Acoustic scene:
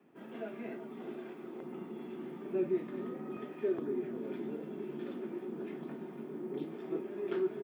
park